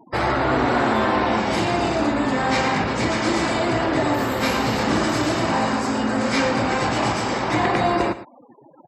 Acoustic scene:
cafe